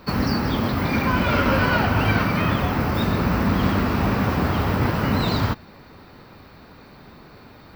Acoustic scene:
park